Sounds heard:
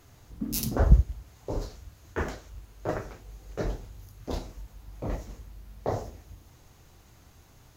footsteps